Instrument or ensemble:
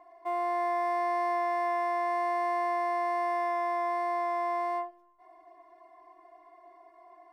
bassoon